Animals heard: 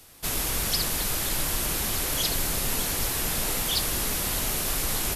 House Finch